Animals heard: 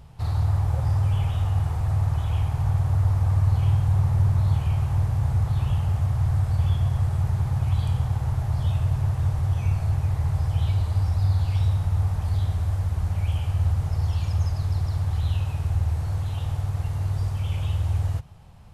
Common Yellowthroat, Red-eyed Vireo, Yellow Warbler